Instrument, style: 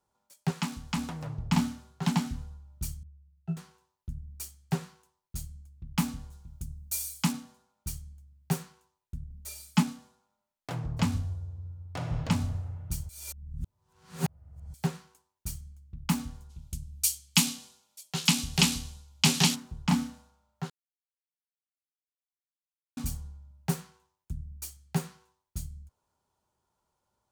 drum kit, funk